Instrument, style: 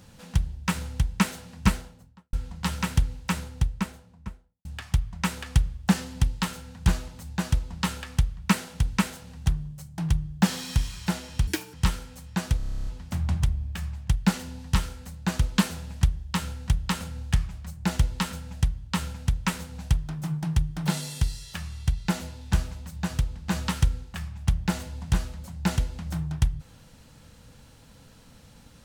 drum kit, jazz